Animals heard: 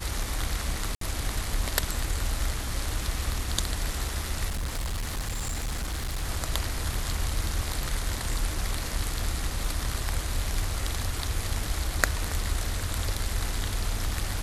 Brown Creeper